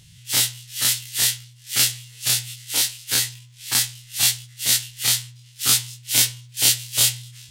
Jerusalema 124 bpm - Shekere - clap rhythm 4 bars
This is part of a set of drums and percussion recordings and loops.
Shekere playing the rhythm of the hand claps.
I felt like making my own recording of the drums on the song Jerusalema by Master KG.
loop, percussion, rhythm, shekere